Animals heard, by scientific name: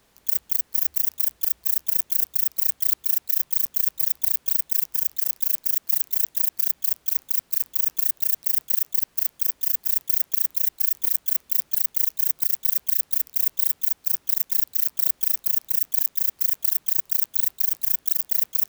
Vichetia oblongicollis